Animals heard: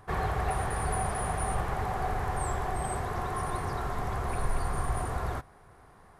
American Goldfinch, Tufted Titmouse